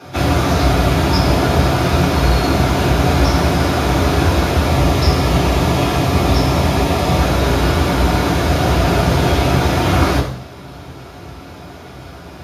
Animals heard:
Black-throated Green Warbler